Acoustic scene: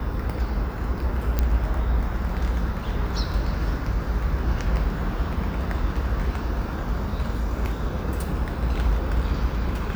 residential area